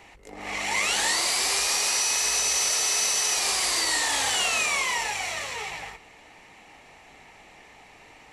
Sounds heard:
power tool, tools